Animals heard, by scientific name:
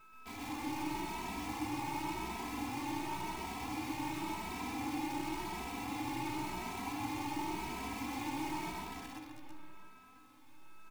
Platypedia putnami